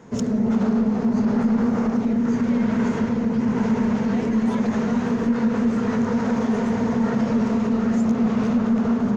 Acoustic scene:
subway